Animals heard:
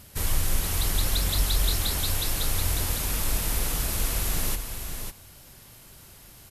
Hawaii Amakihi